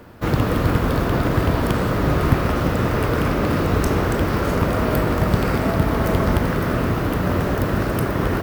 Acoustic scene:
residential area